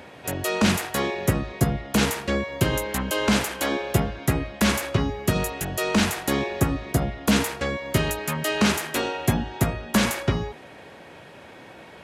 Autumn Loop
I nice little loop created to work as a Ringtone for my cellphone.I used the Clap and some bits of the Rap Loop (Just cut a sound out).